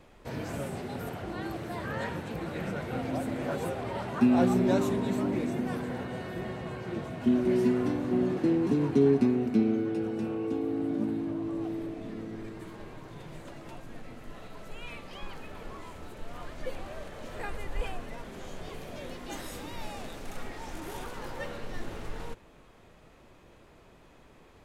Cracow Old Town - soundscape of the lively atmposphere in Cracow's Old Town in Poland. You can hear many different sounds. I am sure the more times you will listen to it, the more you will hear :) [2017-07-24]
ambience, atmosphere, city, horses, music, old, people, town, violin